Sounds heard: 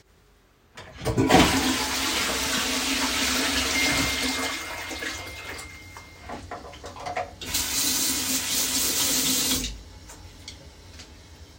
phone ringing, running water, toilet flushing